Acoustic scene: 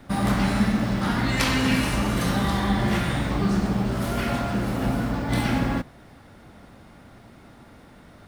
cafe